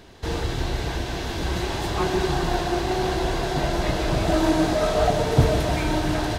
A tuneful train whistle Trans-Mongolian express in northern Mongolia plus train chatter and a little track rhythm.